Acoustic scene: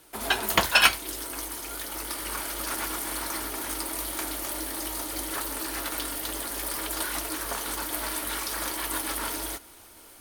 kitchen